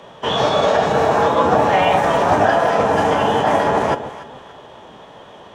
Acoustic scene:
subway